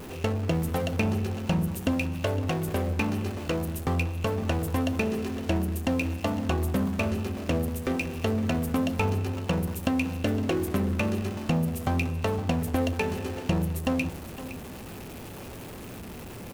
lead perc loop 7001028 120bpm
120bpm, perc, lead